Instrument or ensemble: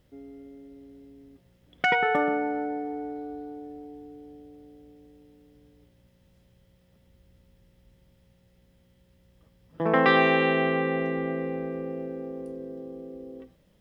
electric guitar